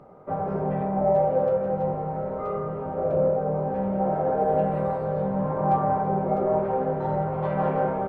mega sample
lowercase minimalism quiet sounds
lowercase, minimalism, sounds